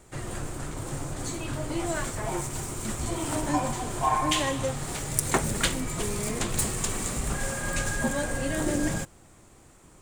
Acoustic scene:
subway